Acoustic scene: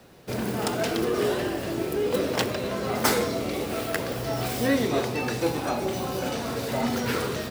crowded indoor